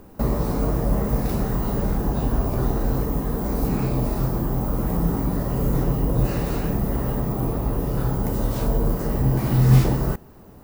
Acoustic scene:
elevator